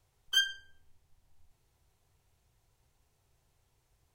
violin spiccato G5
violin, spiccato